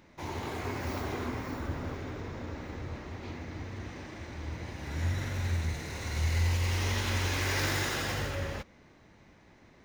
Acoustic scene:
residential area